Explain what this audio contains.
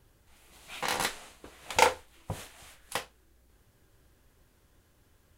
Office Chair - Sitting Down 2
Sitting down in a creaky/squeaky office chair.